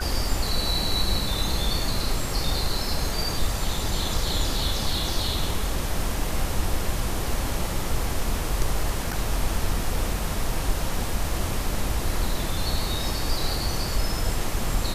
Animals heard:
Ovenbird, Winter Wren